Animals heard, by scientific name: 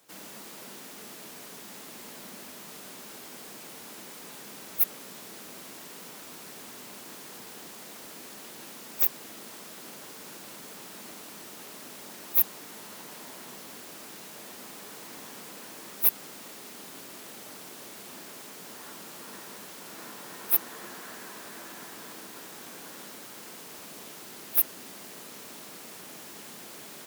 Poecilimon affinis